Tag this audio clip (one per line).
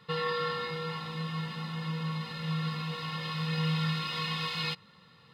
a
metallic
minor
peaceful
resonance
soaring
soft